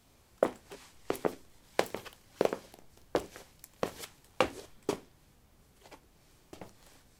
lino 07b leathersandals shuffle threshold
Shuffling on linoleum: leather sandals. Recorded with a ZOOM H2 in a basement of a house, normalized with Audacity.
footstep, footsteps, step, steps, walk, walking